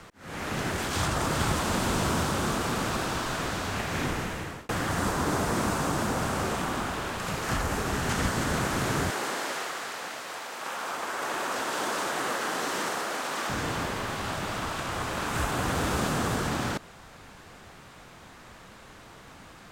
Recorded near Pattaya beach with Rode iXY a bit far away from the beach.